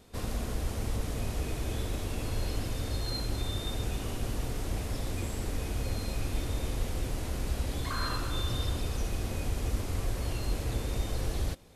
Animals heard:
Black-capped Chickadee, Red-bellied Woodpecker